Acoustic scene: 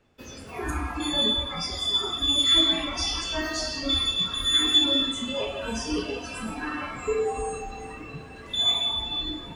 subway station